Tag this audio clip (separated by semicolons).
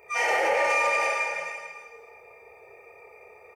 squeak; hospital; friction; metal; percussion; stool